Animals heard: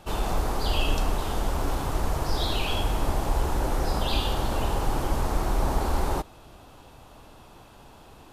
Red-eyed Vireo